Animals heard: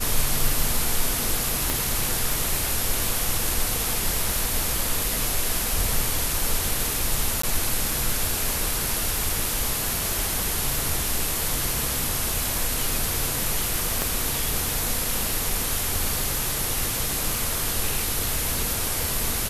Eurasian Skylark